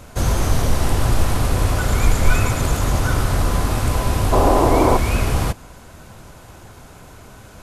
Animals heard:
American Crow, Downy Woodpecker, Tufted Titmouse